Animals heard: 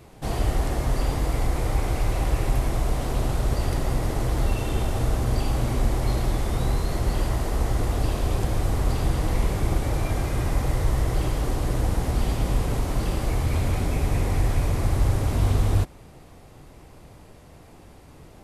American Robin